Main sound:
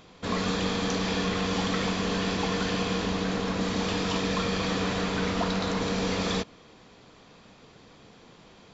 pump